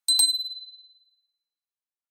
Small Bell
Small Christmas bell
Audient mic pre, Rode NTK, X Noise, low cut etc
Dingaling
bell, chime, chiming, christmas, ding, dingaling, fairy, magic, metal, ping, ring, ringing, small, tubular